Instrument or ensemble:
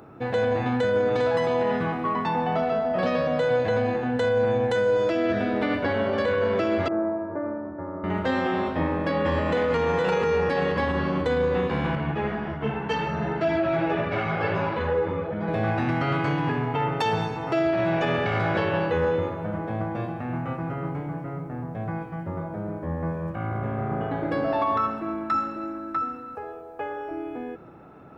solo piano